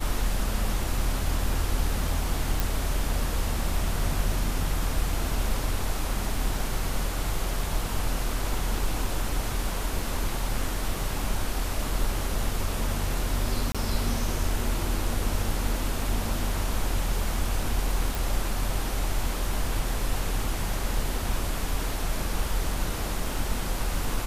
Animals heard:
Black-throated Blue Warbler